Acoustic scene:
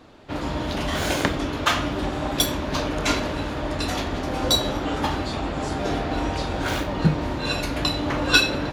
restaurant